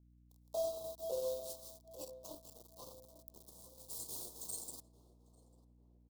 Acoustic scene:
elevator